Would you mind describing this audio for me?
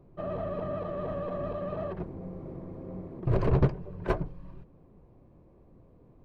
My sick Canon ink jet printer makes some sounds and eventually prints some pages. Recorded with a Cold Gold contact mic taped to the plastic case into a Zoom H4.